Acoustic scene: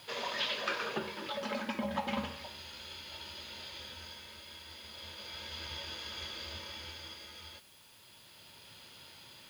restroom